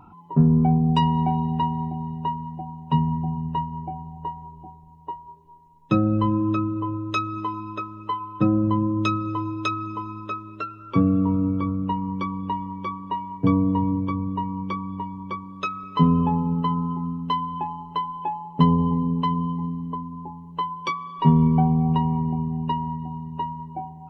relaxation music #37
Relaxation Music for multiple purposes created by using a synthesizer and recorded with Magix studio.
repetative, harp, meditative